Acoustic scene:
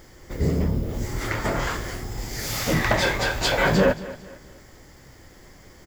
elevator